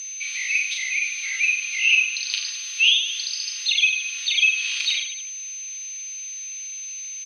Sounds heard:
bird vocalization and bird call and bird song, bird, wild animals, animal